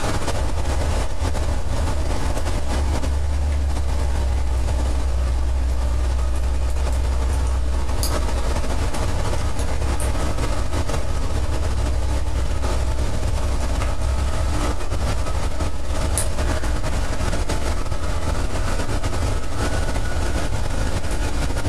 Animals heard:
Canada Goose